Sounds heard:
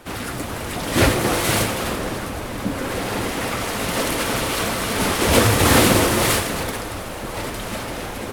waves and surf, ocean, water